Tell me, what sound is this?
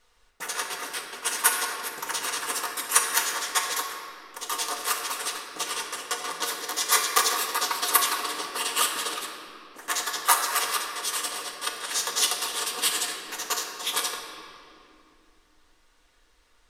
psaní brkem 02
A guill writing on paper.